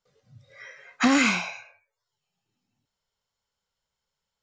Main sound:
sigh